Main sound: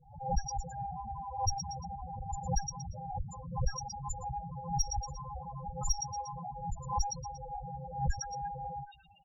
valve